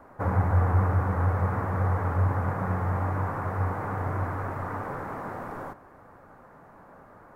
KELSOT12 longer slide hydrophone deeper
Booming sound created via an avalanche on Kelso Dunes recorded on hydrophone buried in dune.
california, mojave-desert, musical, sand